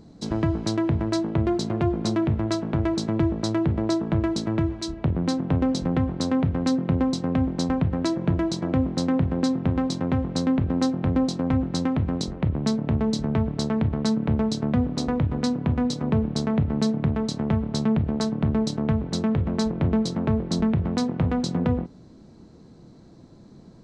Synts Ableton Live, Sylenth1 , Kontakt.